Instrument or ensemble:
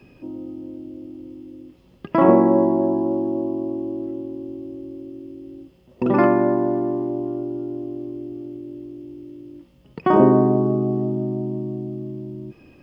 electric guitar